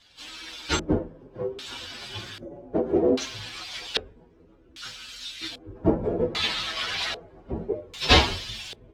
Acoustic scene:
kitchen